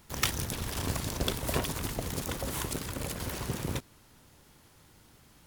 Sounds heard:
fire